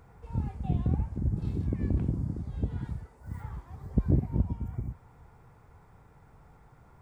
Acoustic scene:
park